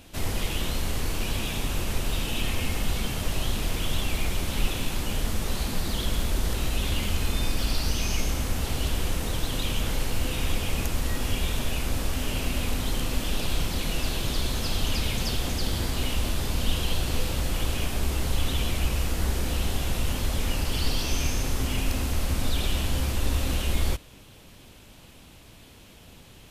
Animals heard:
Black-throated Blue Warbler, Ovenbird, Red-eyed Vireo, Wood Thrush